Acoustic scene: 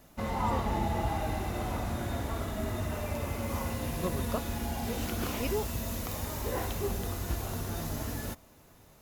subway station